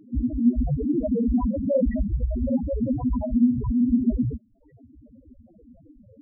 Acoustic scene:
cafe